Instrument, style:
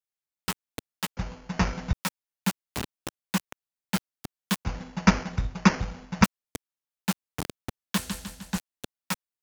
drum kit, neworleans